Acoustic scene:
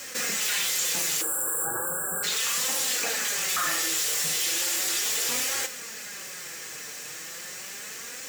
restroom